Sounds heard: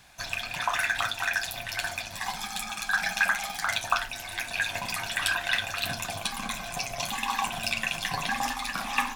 bathtub (filling or washing), gurgling, domestic sounds and home sounds, water